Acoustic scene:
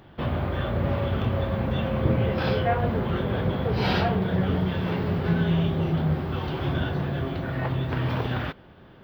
bus